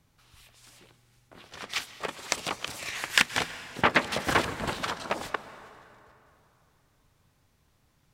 a recording of flipping through pages of a book and a leaflet.